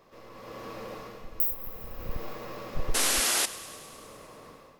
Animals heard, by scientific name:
Acrometopa servillea